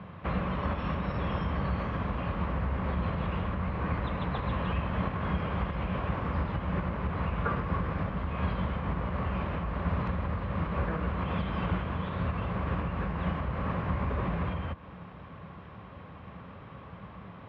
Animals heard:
American Goldfinch, Black-throated Green Warbler, Blue Jay, Red-eyed Vireo, Scarlet Tanager